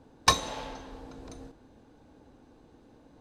mono field recording made using a homemade mic
in a machine shop, sounds like filename--hammer hitting metal sheet
percussion, machine, field-recording, metallic